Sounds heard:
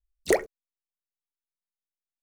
drip, splash and splatter, liquid